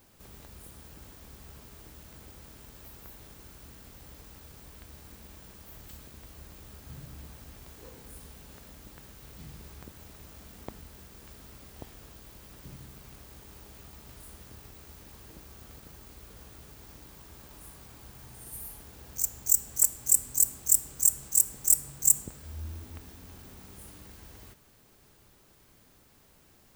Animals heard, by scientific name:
Pholidoptera aptera